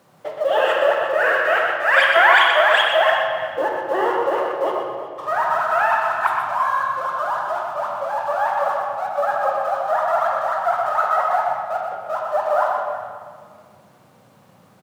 Squeaking Guinea Pigs
Squeaking sounds of guinea pigs
guinea, pig, pigs, sound, squeak, squeaking, squeal, squealing